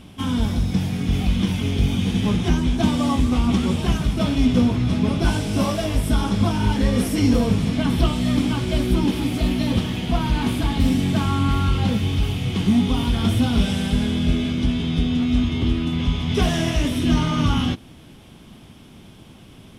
Caminando desde el Congreso de la Nación por Av. de Mayo hasta el camión del Partido Obrero.